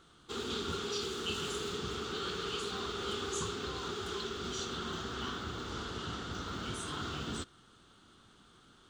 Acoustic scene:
subway